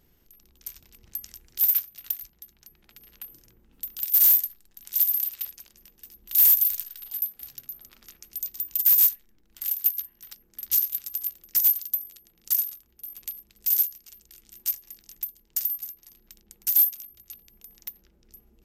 audio corrente bianca.R
barulho de correntes em tempo continuo.
chain noise in continuous time
a, chain, correntes, oites, terrestrial